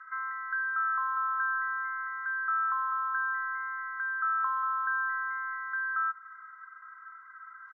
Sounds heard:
piano, keyboard (musical), musical instrument, music